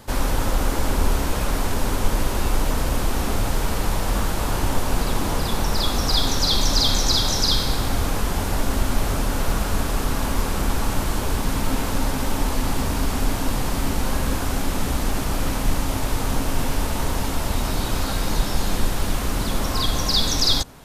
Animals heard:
Ovenbird